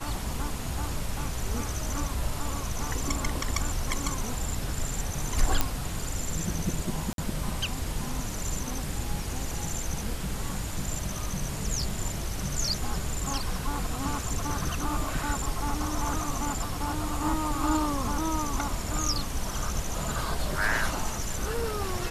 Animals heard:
Egyptian Goose